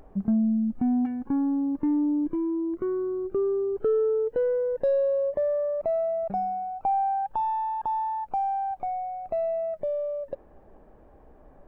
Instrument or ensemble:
electric guitar